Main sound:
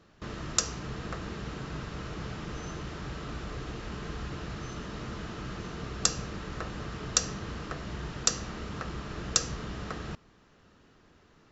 valve